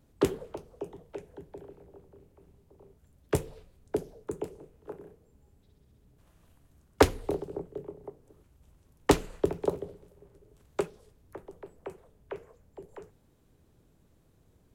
Stone on frozen lake
several stones thrown on the surface of a small frozen lake
crack, hits, frozen-lake, rock, outdoor, cracking, field-recording, stone, bang